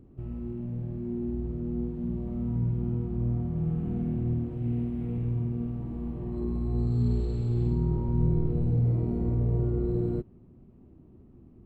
live orchestra with granular FX processor